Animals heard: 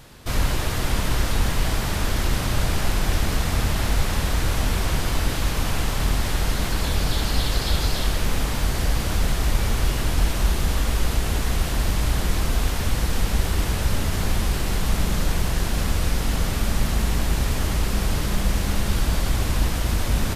Hermit Thrush, Ovenbird